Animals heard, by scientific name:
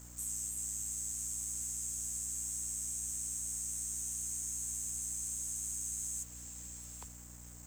Tibicina haematodes